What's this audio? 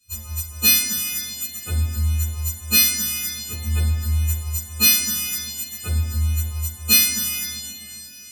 TR-606 (Modified) - Series 2 - Beat 05
Beats recorded from my modified Roland TR-606 analog drummachine
Analog, Beats, Circuit-Bend, Drum, Electronic, TR-606